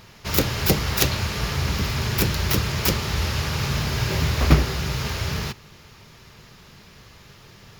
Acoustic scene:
kitchen